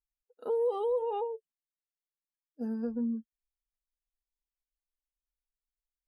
Nervous wail
A nervous, wailing cry when someone was stuck on how to do some work.
nervous, overwhelmed, scared, shiver, stressed, wail